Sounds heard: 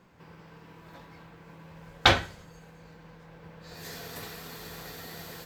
microwave, running water, wardrobe drawer open close